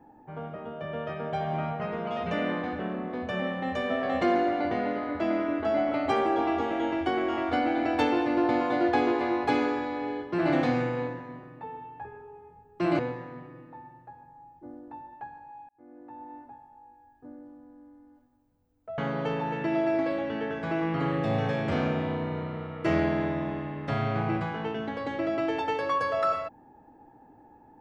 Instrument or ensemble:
solo piano